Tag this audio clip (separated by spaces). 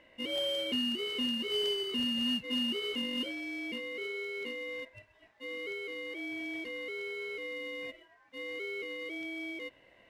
whistle tin